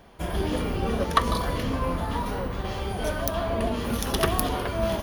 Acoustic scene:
crowded indoor